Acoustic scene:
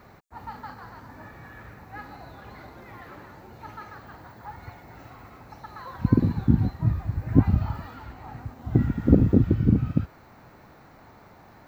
park